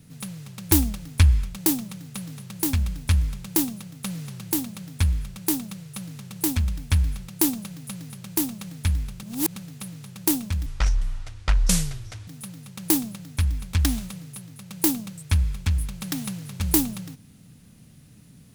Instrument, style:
drum kit, rock